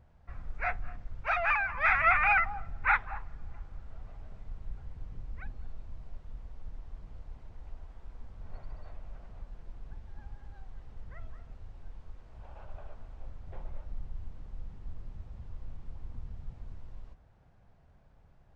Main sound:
dog bark